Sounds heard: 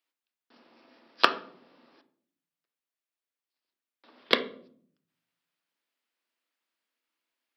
telephone, alarm